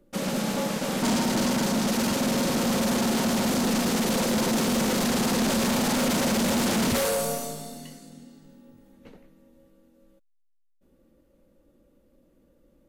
20 Second Drum Roll
I created this 20-second Drum Roll with Cymbal Accent.
I have the sound sources.
Sound ID is: 564205
Drum-Roll, cymbal, crash, 20, seconds, Sonic, drumroll